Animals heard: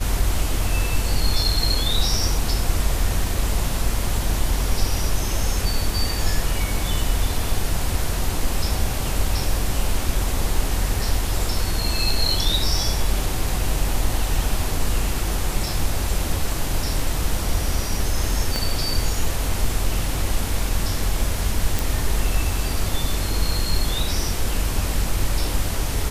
Black-throated Green Warbler, Hermit Thrush